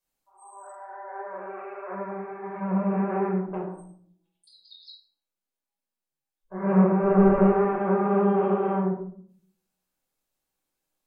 A stereo field-recording of a Bee foraging for nectar on a spring flowering Heather plant. I don't know what species of bee it was but it was smaller than a Bumble Bee (Bombus terrestris) and larger than a Honey Bee (Apis mellifera). Sony ECM-MS907 > FEL battery pre-amp > Zoom H2 line in.
ms, birds, field-recording, stereo, bee